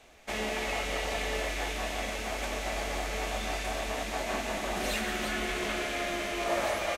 Train Trip Loud 2
Recording of a long train trip in an electric tilt train, captured between the carriages.
Recorded using the Zoom H6 XY module.
announcement, close, electric, emu, fast, loud, motor, rail, railway, station, track, train, travel, trip, whine